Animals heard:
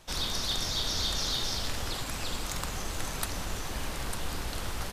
Black-and-white Warbler, Ovenbird